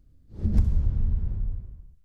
Large drum strike, suitable for film, film score, trailer and musical tracks. Made by closing a car door in an empty underground parking, with some eq and dynamics processing.